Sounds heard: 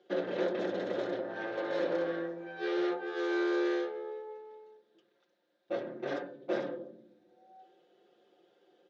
squeak